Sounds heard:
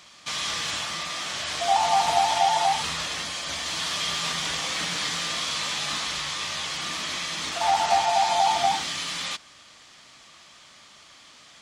phone ringing, vacuum cleaner